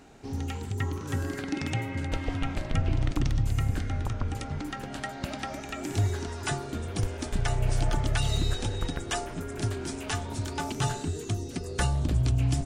Indian reality
Feel the hectics of the Indian subcontinent.
Made with Grain Science and Vogue MK2 apps and Apple loops, edited in Garageband,